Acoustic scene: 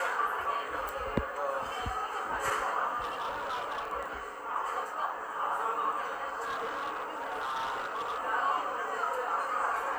cafe